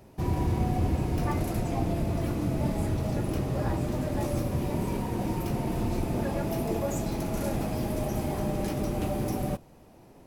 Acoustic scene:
subway station